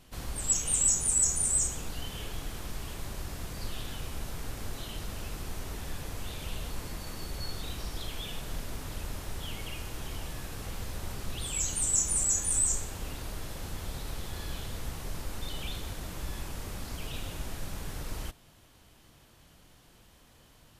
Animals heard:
Black-throated Green Warbler, Blackburnian Warbler, Red-eyed Vireo